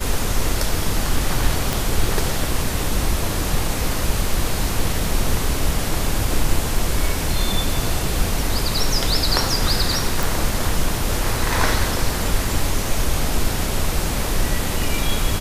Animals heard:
Common Yellowthroat, Hermit Thrush